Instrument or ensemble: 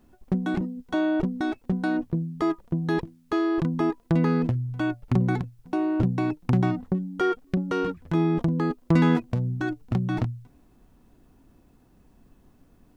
acoustic guitar